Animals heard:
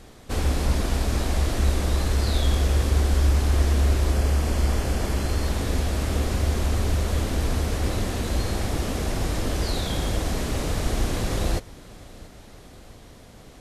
Eastern Wood-Pewee, Red-winged Blackbird